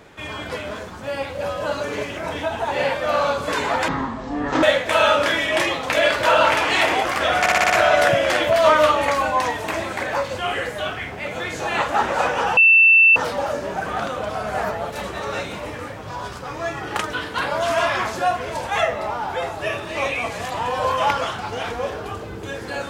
rowdy crowd
There was a party going on at a a house close to ours, so I took the opportunity to record a portion of the mayhem.
crowd, field-recording, people, rowdy-crowd, voices